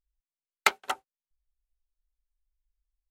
Pressing button plastic one in a studio atmosphere with a Zoom H6.
sound, click, press, plastic, buttons, button, switch, game, push, sfx, button-click